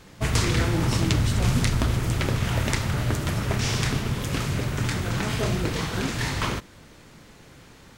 Airport Passage Brisbane 2
Ambient sounds of people passing on a hard floor in a long passage between a terminal and the main airport lobby. Recording chain: Panasonic WM61-A microphones - Edirol R09HR
airport, crowd, foot, foot-steps, passing-conversations, people, steps, walking